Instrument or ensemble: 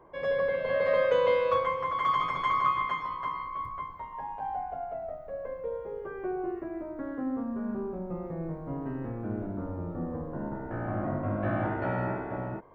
solo piano